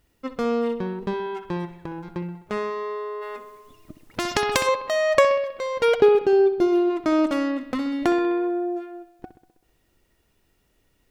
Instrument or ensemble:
acoustic guitar